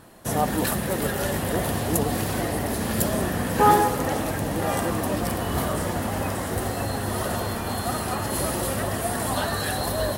AMB Giza street-7-DEC-2019-01
Giza market, vendors talking and motorbikes passing by.